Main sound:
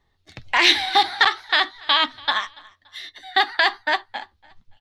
laughter